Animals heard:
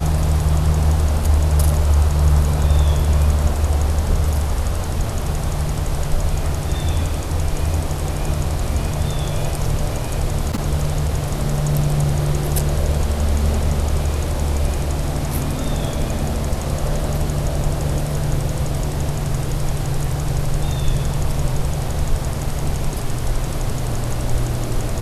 Blue Jay